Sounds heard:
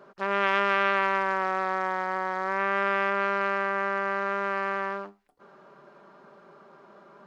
trumpet, brass instrument, musical instrument, music